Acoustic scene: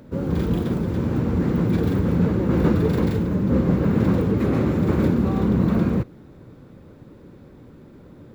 subway